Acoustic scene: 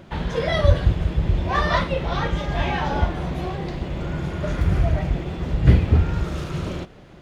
residential area